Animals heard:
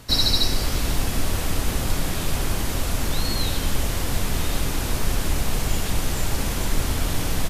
Eastern Wood pewee, Pine Warbler